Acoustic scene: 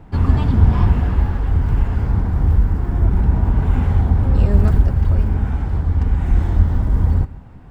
car